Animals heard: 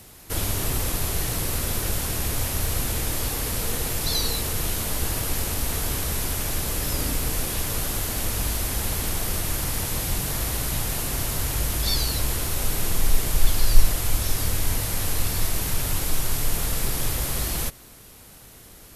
Hawaii Amakihi